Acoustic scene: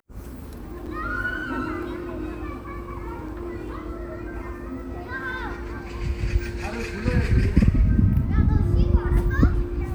park